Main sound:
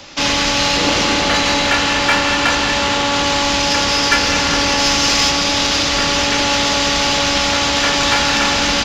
fan